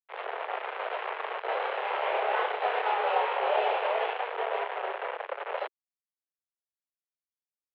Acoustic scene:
subway station